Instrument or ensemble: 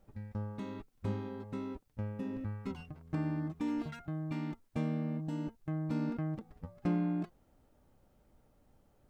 acoustic guitar